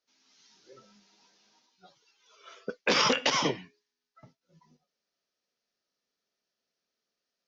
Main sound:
cough